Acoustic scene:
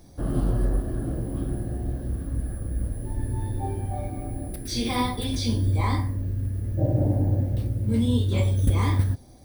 elevator